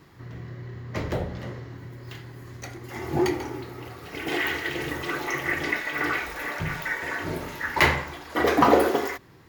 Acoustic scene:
restroom